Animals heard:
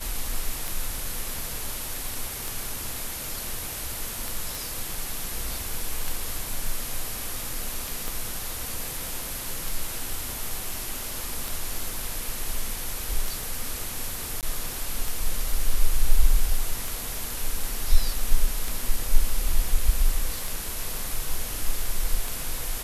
Hawaii Amakihi